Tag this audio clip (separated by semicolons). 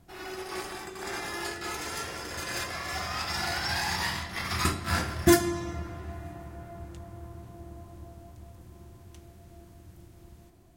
effect; industrial; horror; sound; fx; soundboard; piano; acoustic; sound-effect